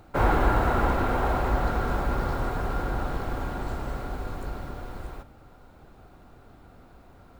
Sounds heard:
train, rail transport, vehicle